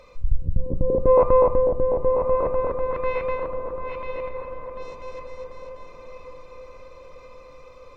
Moog laughing
moog, voyager